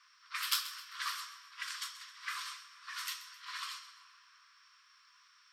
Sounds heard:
footsteps